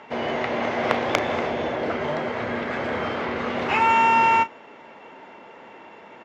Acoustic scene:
bus